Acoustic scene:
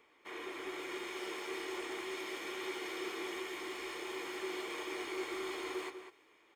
car